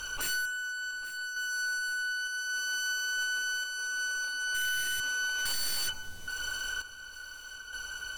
violin arco non vib F#5
violin arco non vibrato
non, vibrato, violin